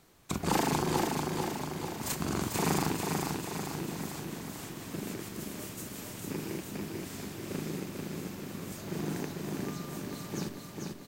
cat cute sleep